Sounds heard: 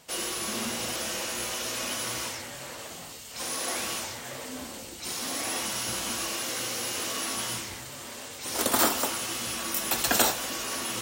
cutlery dishes, running water, vacuum cleaner